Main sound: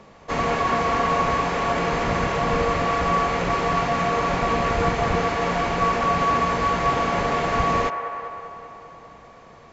fan